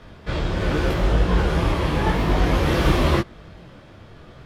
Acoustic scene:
residential area